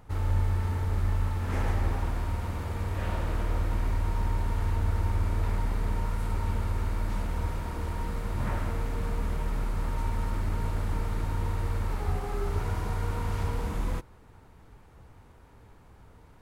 110815-loading pumpen in hamburg
15.08.2011: sixteenth day of ethnographic research about truck drivers culture. Germany, Hamburg. Loading huge pump closed in a wooden box. Sounds made by forklift.